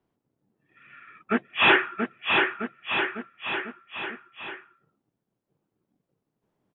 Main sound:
sneeze